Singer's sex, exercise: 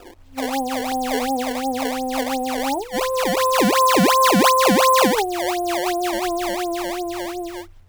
male, long tones